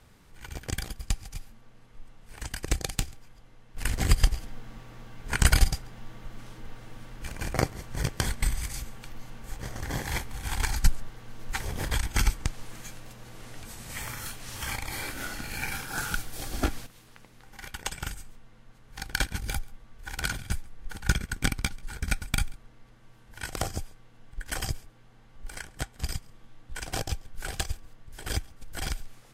rasguños madera
Grabación de rasguños en madera. Field-recording wood scratch
madera, rasguo, scratch, wood